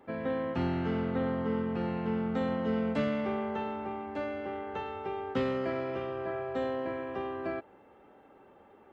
free music for projects - made with vst instruments